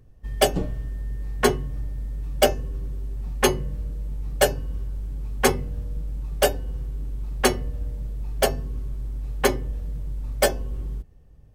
Grandfather clock ticking, followed by twelve fast chimes and then more ticking.
Recorded using a Rode NT1000, Tascam US122L and Logic Pro.